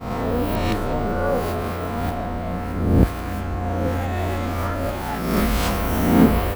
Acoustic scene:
subway